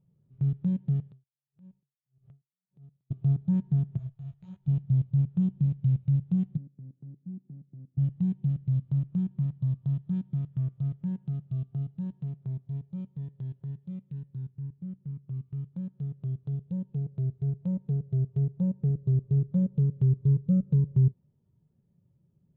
ladder arp
Part of 7 sounds from Corona sound pack 01\2022. All sounds created using Novation Bass Station II, Roland System 1 and TC Electronics pedal chain.
Unfinished project that I don't have time for now, maybe someone else can love them, put them together with some sweet drums and cool fills, and most of all have a good time making music. <3